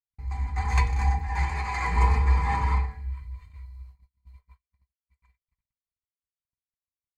A contact mic attached to a bird feeder made that is made out of three plates